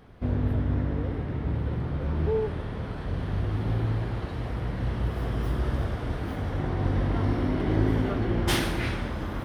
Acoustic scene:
street